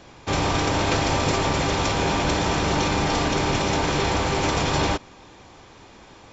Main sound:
pump